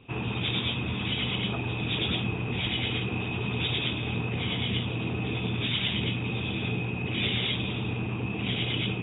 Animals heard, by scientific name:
Pterophylla camellifolia